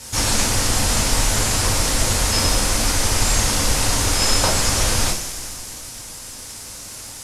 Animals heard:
Black-capped Chickadee, Unknown